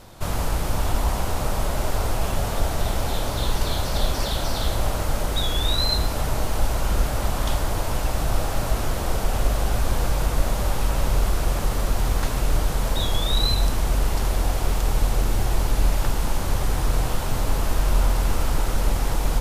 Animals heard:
Eastern Wood pewee, Ovenbird